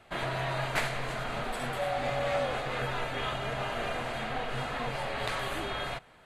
barca versus arsenal preview
Recorded 30 minutes ago at "font de canaletes", the fountain on La Rambla de Barcelona. When Barça (the club) wins, people gather at canaletes to cheer for their favourite club. This time Barcelona has won the Champions League (against Arsenal), so, more than reason for hundreds (thousands) of crazed fans to go crazy. NOTICE: this is just a very raw preview, tomorrow I upload edited versions of my whole recording.